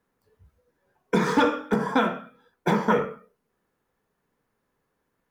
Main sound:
cough